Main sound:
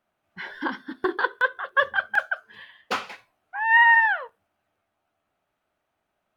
laughter